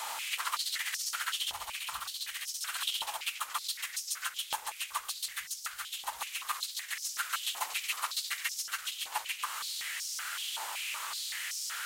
A rotating sprinkler from outside my bedroom window. This sound was recorded September 4th 2014 at Hume Lake Christian Camps in Hume, CA and has not been edited.
field, field-recording, spraying, sprinkler, water, yard